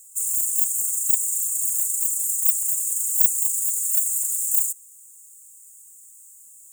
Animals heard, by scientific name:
Pholidoptera griseoaptera